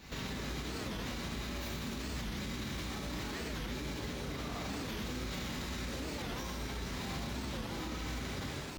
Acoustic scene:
cafe